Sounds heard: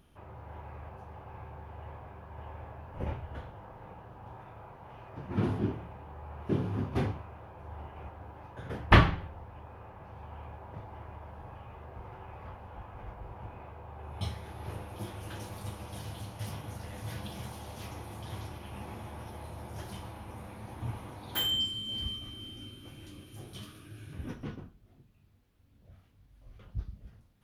footsteps, microwave, running water